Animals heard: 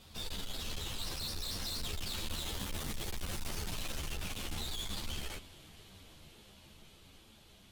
Blue-headed Vireo, Chestnut-sided Warbler, Mourning Warbler, Red-eyed Vireo, Veery